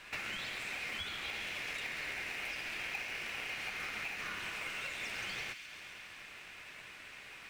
Birds in Rain Sounds (Scotland)
Birds In Rain. bird sounds in light rain in Scotland.
ambience, ambient, bird, birds, birdsong, field-recording, forest, morning, nature, rain, spring